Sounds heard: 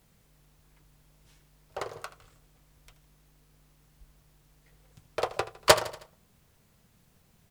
telephone, alarm